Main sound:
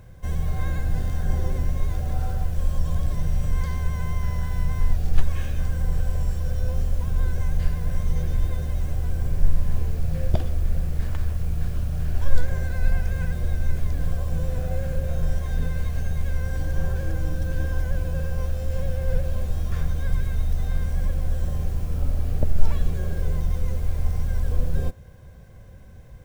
mosquito